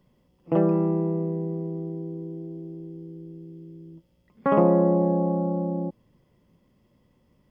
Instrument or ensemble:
electric guitar